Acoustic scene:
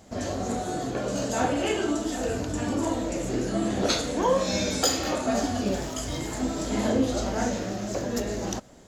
restaurant